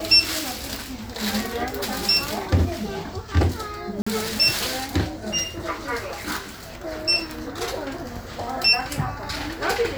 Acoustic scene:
crowded indoor